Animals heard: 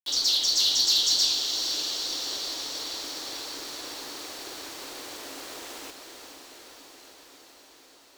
Ovenbird, Ruffed Grouse